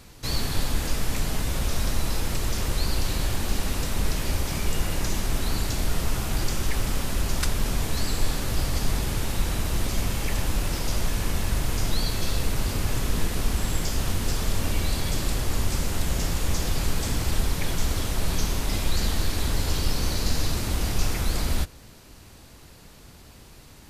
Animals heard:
Brown Creeper, Chestnut-sided Warbler, Eastern Phoebe, Eastern Wood pewee, Wood Thrush